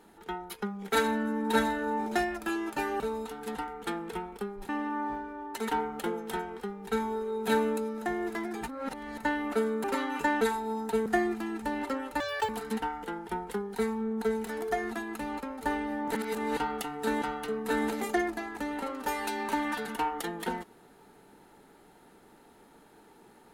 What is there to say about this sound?
balalaika-esque
me playing a small antique 14-string guitar tuned dadgad to make it sound like an ethnic instrument.